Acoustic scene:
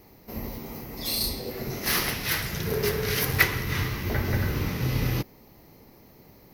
elevator